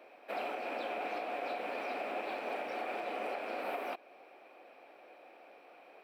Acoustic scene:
residential area